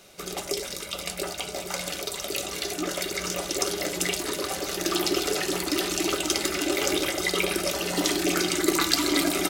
man peeing into toilet